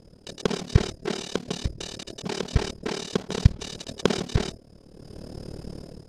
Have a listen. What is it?
Melodic succession 100 6-8
Catchy beat with an awesome end
catchy, loop, beat